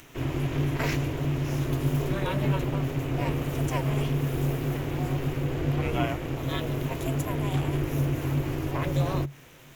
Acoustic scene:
subway